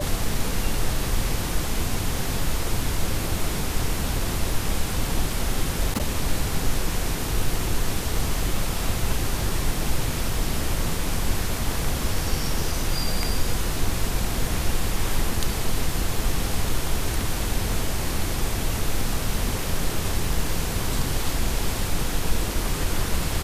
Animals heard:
Black-throated Green Warbler